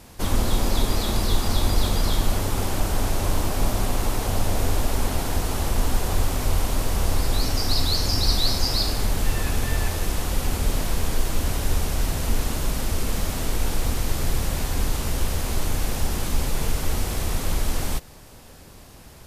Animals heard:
Blue Jay, Common Yellowthroat, Ovenbird